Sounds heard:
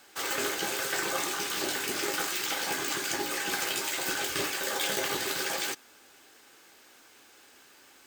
running water